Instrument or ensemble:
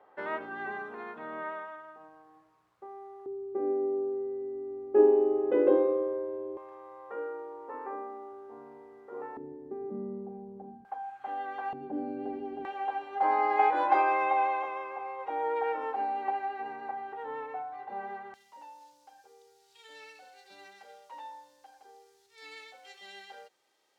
accompanied violin